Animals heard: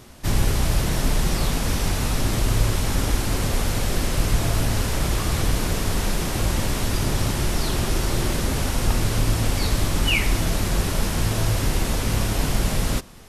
Streaked Saltator